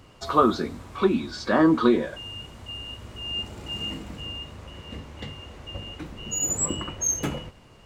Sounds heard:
sliding door, door, domestic sounds and home sounds